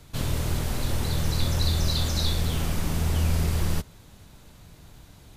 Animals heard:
Blue-headed Vireo, Ovenbird